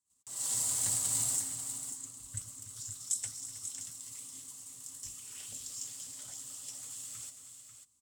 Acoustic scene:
kitchen